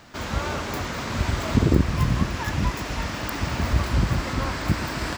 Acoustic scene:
street